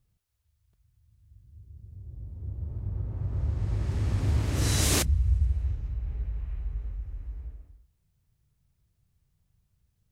Buildup/Jumpscare/Vanish sound
A sound to use in a game
Made with Native Instrument's Rise And Fall plugin